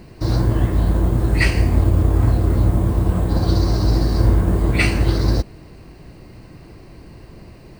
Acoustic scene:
park